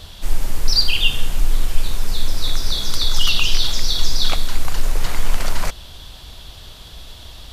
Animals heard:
Ovenbird, Red-eyed Vireo